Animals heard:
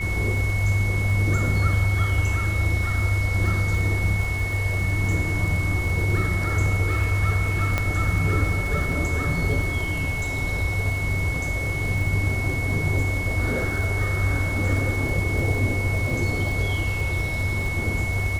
American Crow, Eastern Towhee